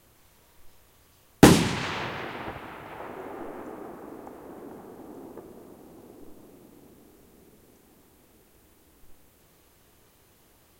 rocket launch
2 areas of processed sounds and the original sound (raw)
bang, bomb, boom, explode, explosion, firecrackers, firework, fireworks, hiss, launch, missle, pyrotechnic, rocket, rockets, war